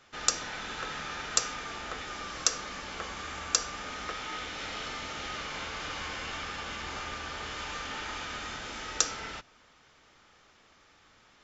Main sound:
valve